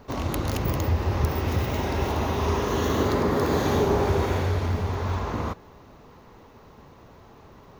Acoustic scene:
street